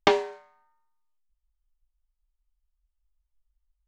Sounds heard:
snare drum, drum, percussion, musical instrument, music